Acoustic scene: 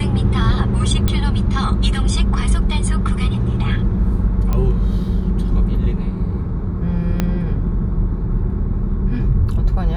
car